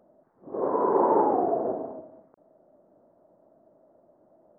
Incoming mortar 3
Sound of an incoming mortar round